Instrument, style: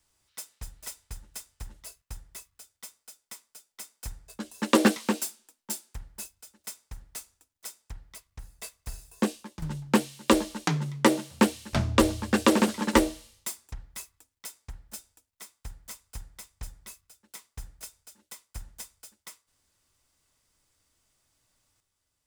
drum kit, neworleans